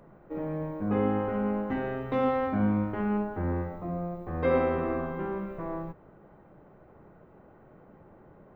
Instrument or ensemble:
solo piano